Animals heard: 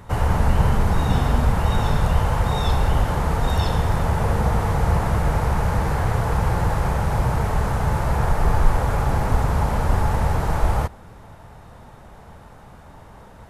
Blue Jay